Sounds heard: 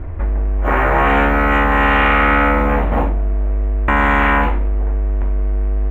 tools